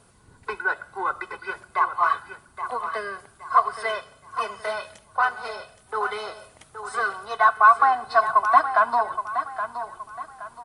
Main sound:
motorcycle